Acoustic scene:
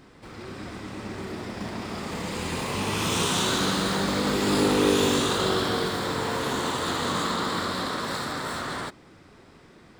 street